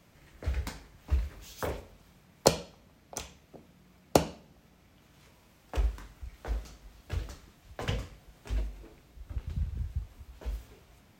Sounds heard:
footsteps, light switch